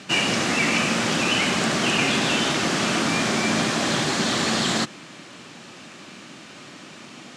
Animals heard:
American Robin, Ovenbird, Red-eyed Vireo, Tufted Titmouse